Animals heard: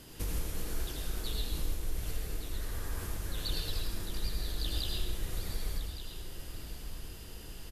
Erckel's Francolin, Eurasian Skylark